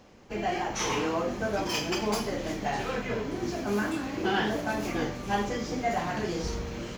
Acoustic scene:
crowded indoor